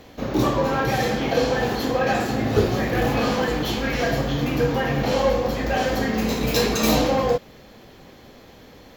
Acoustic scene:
cafe